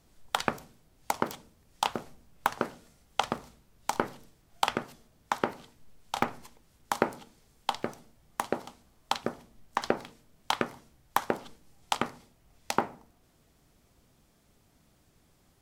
Walking on ceramic tiles: high heels. Recorded with a ZOOM H2 in a bathroom of a house, normalized with Audacity.